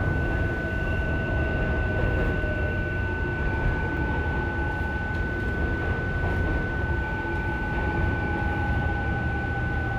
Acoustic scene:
subway